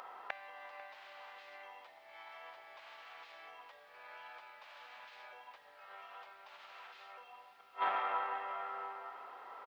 Sad Loop #1
A sad loop made in FL Studio. Sound inspired by Temple of the Dog's song "Hunger Strike".
version, temple-of-the-dog, beat, synth, loop, 90s, electronic, music, loops, arp, hunger-strike, relax, string, keys, arpeggio, violin, drums, hope, sad, sustain, sadness, chorus, song, hit, improvised